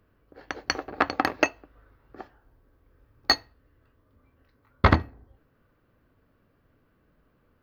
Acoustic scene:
kitchen